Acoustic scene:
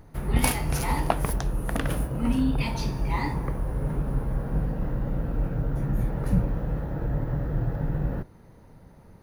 elevator